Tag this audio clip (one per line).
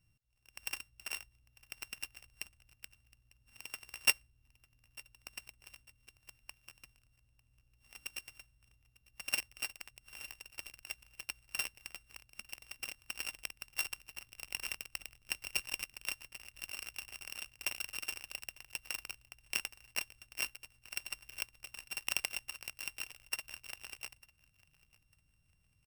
fx
gears
mechanical